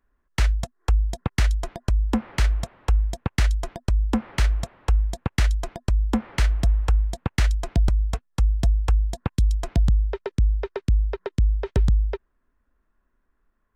Easy Electronic Beat 1
A simple beat.
Beat, Easy, Low-Key